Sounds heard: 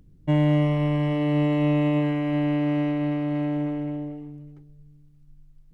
bowed string instrument, musical instrument, music